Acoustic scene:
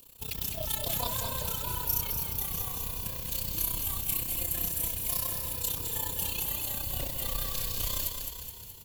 car